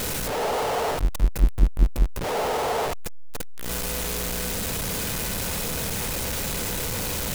A weird, almost organic machine noise.
machine, mechanical, organic, weird